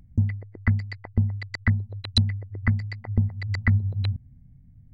Tick loop 2 (120 bpm)
loop, fx, 120bpm